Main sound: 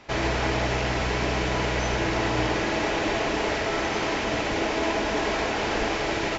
fan